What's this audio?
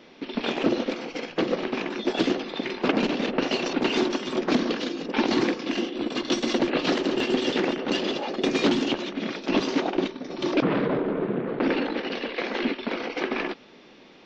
Breaking done with parts taken from broken radios and other electronics, c-casette recording from 1985, explosion at end, done with aforementioned breaking and by using thunder sound as a explosion. Used audacity noise removal to remove noise.
artificial, breaking, smashing